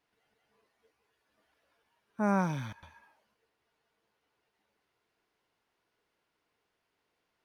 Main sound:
sigh